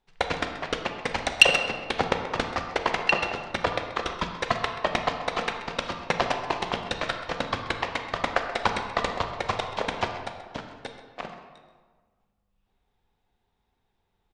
I recorded , this sound using the sand box , that was available to me in the SoundBooth on my campus. I created the horses hoof running sound, by stomping a wooden block into the sand box repetitively and I tried to mimic how a horse would run or move. I also played around with the pacing of the sound recording. So it can be used for a horse that is speeding up and slowing down.